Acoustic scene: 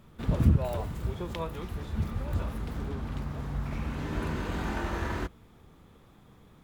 residential area